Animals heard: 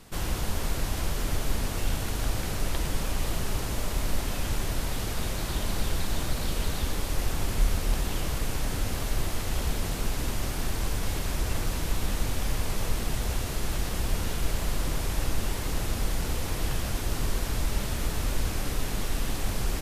Ovenbird